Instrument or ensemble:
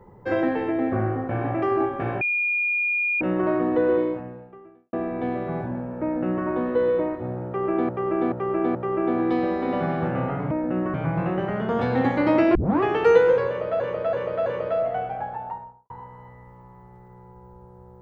solo piano